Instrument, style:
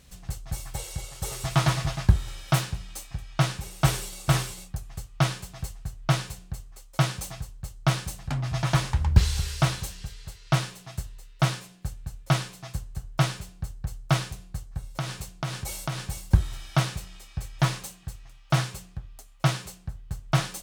drum kit, rock